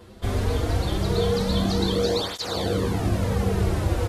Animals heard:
Ovenbird